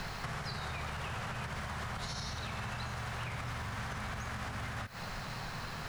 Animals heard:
Gray Catbird